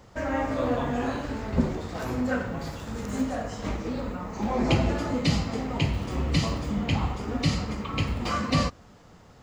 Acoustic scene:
cafe